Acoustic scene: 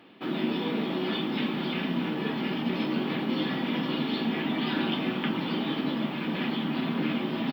park